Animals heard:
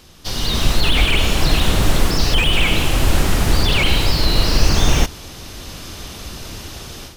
Black-throated Blue Warbler, Black-throated Green Warbler, Ovenbird, Red-eyed Vireo